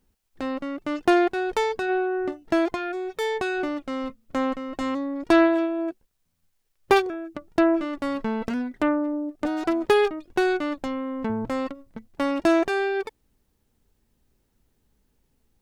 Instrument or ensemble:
acoustic guitar